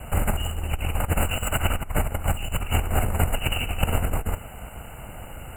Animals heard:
Red-eyed Vireo